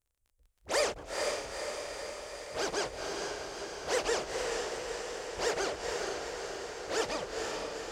Simple vinyl record scratches using a turntable.